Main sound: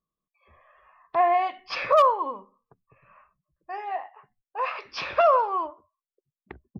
sneeze